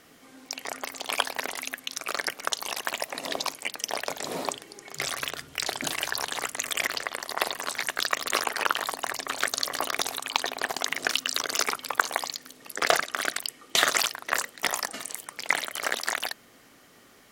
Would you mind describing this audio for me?
recorded while stirring noodles with tomatoes sauce in a pot
greasy, stirring, snort, slick, slime, noodles